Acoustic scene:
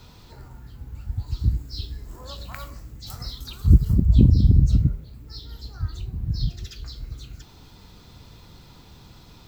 park